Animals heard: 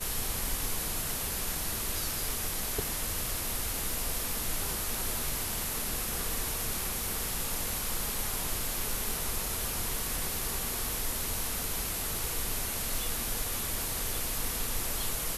Hawaii Amakihi